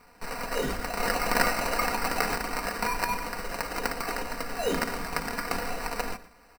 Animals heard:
Apapane, Iiwi